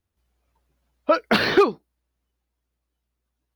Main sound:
sneeze